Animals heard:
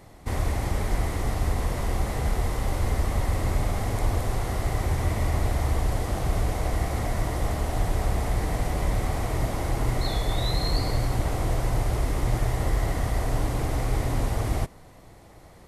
Eastern Wood-Pewee